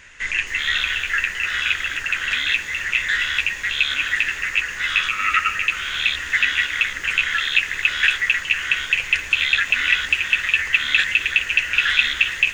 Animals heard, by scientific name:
Boana bischoffi, Dendropsophus nahdereri, Leptodactylus latrans, Scinax perereca, Sphaenorhynchus surdus